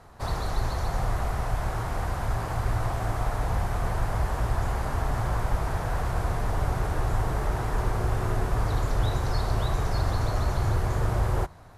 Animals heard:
American Goldfinch